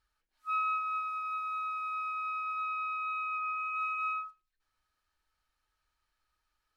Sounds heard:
wind instrument and woodwind instrument, musical instrument, music